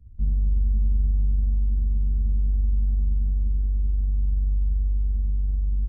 Gong Hits 01
Close mic of multiple, slow hits on a 40" Paiste gong giving a swelling drone. Lots of low-end in this clip. We recorded this with some high quality gear.
Schoeps CMC6/Mk4 > Langevin Dual Vocal Combo > Digi 003
swell, drone, peaceful, meditation, gong, metal